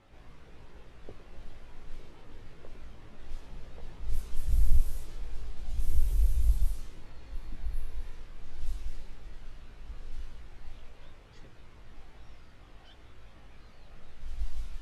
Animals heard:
Hawaii Amakihi